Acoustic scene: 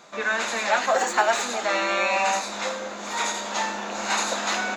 crowded indoor